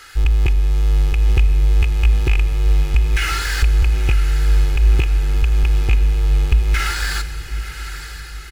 Thank you, enjoy
drum-loop, drums